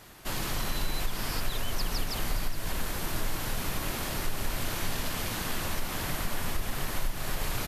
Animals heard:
White-crowned Sparrow